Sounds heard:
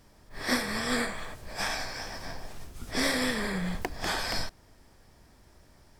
breathing, respiratory sounds